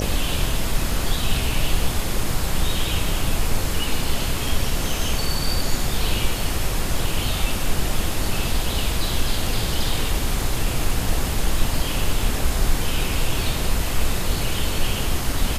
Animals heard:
Black-throated Green Warbler, Ovenbird, Red-eyed Vireo